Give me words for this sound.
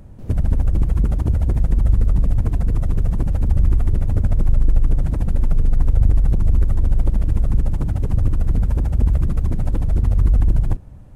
A stationary helicopter sound made using GarageBand. Hope you enjoy!
ambience, ambient, cool, helicopter, helicopter-stationary